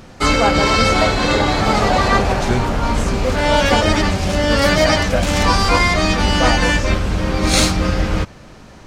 AMBY FISARMONICA PARIGI MONO
sound recorded in Rome on Ferrari street with an iphone